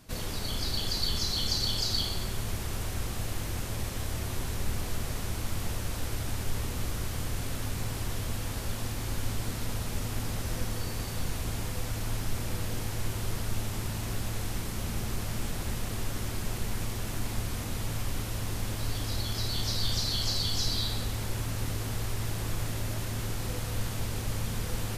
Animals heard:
Black-throated Green Warbler, Ovenbird